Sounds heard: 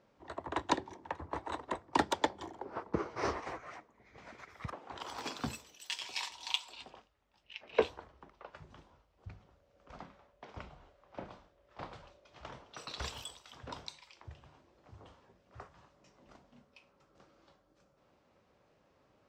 footsteps, keyboard typing, keychain